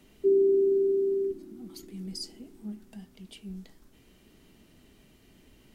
14-07-29 Steel Tongue Drum
A steel tongue drum recorded with a Samson C02
drum, hand, idiopan, pan, percussion, Steel, tongue